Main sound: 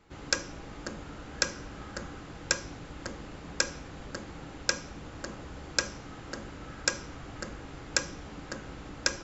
valve